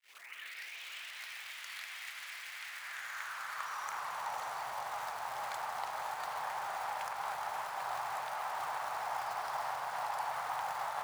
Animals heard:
Chestnut-sided Warbler